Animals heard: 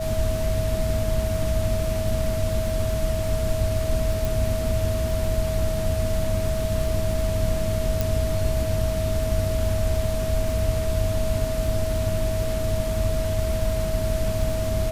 Black-throated Green Warbler